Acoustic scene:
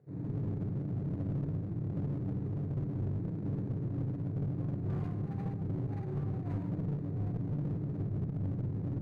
car